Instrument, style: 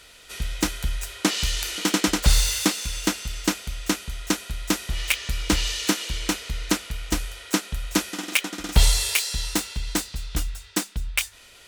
drum kit, soul